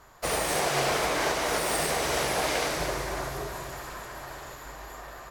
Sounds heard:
train, rail transport, vehicle